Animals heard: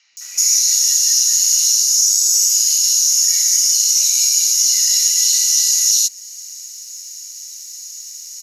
Black-faced Antthrush, Hauxwell's Thrush, Rufous-fronted Antthrush